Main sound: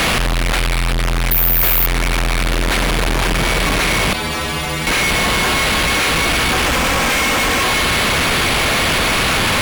valve